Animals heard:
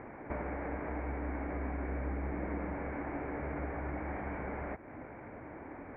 Blue Jay